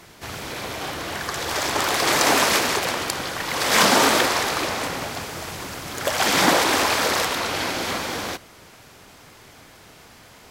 Close field recording of medium ambient waves crushing on the shore of Kalundborg Fjord at Røsnæs. Water cascading through small stones as it pulls back into the ocean. Very distant vessel. Recorded at 2 meters distance, 120 degree with Zoom H2 build in microphones mid February.
river, ambience, ocean, relaxing, h2, field-recording, soundscape, gurgling, denmark, stereo, shore, waves-crushing, zoom, seaside, kalundborg, water, waves, breaking-waves, bubbles, sea, gurgle, nature, ambient, beach